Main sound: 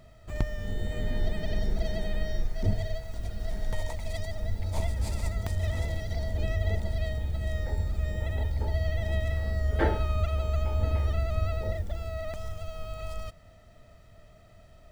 mosquito